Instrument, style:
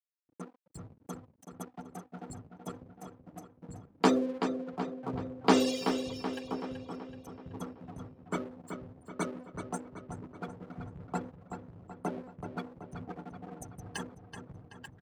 drum kit, dance